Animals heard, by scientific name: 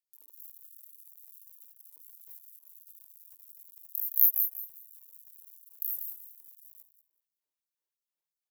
Isophya clara